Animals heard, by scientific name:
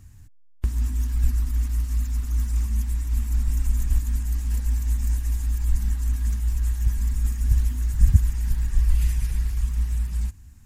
Chorthippus apricarius